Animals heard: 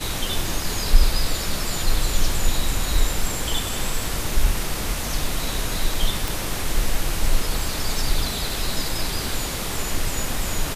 Golden-crowned Kinglet, Mountain Chickadee, Western Tanager, Yellow-rumped Warbler